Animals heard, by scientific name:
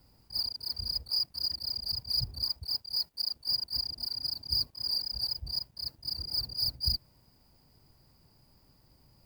Gryllus campestris